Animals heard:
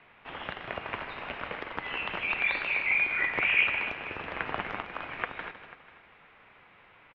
Iiwi, Omao, Red-billed Leiothrix